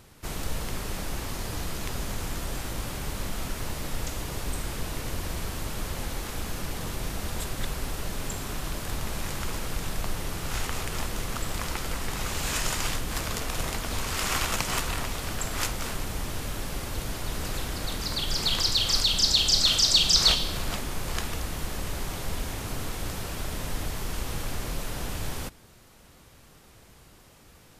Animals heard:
Blackburnian Warbler, Ovenbird